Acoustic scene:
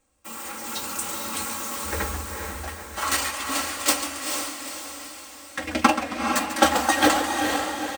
kitchen